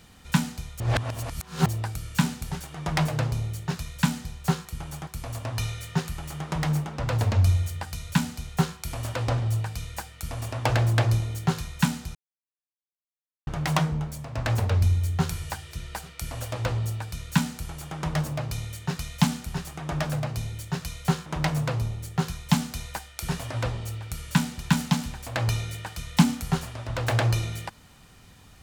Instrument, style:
drum kit, latin